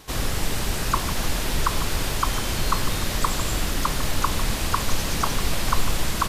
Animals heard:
Black-capped Chickadee, Eastern Chipmunk, Hermit Thrush